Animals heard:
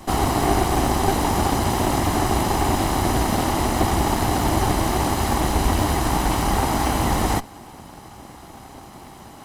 Northern Cardinal